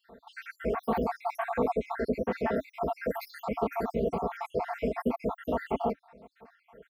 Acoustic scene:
crowded indoor